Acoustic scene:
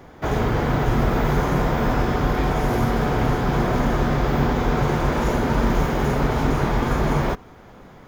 elevator